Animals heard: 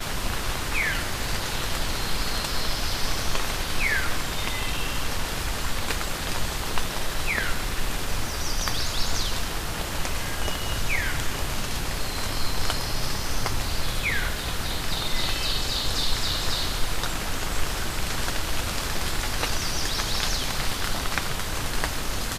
Black-throated Blue Warbler, Blackburnian Warbler, Chestnut-sided Warbler, Ovenbird, Veery, Wood Thrush